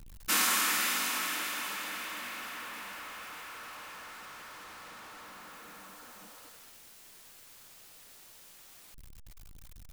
DR Cymbal 07